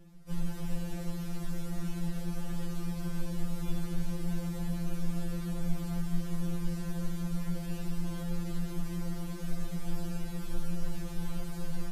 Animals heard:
Hermit Thrush